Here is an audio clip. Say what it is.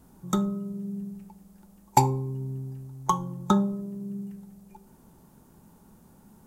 kalimba for kids
Primitive african handmade kalimba. Recorded by Audiotechnica
african, instrument, kalimba, mbira, melodic, piano, thumb